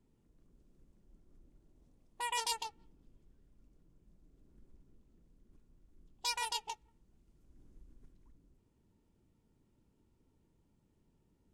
Trumpeter Swans fly land splash loud calls 2pm TTP A 190401
Trumpeter Swans land on water and make distinctive honking calls. Homemade parabolic with EM172s.